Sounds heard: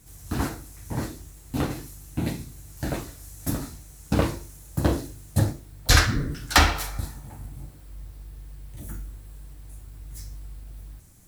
door open close, footsteps